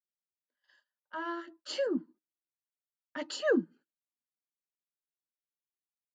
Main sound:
sneeze